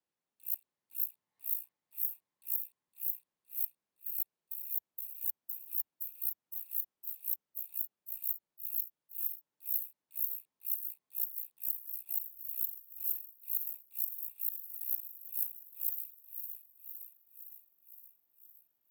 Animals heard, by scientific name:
Zeuneriana abbreviata